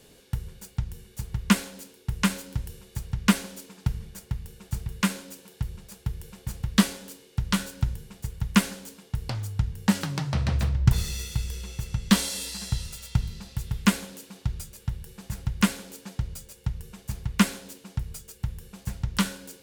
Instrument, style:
drum kit, rock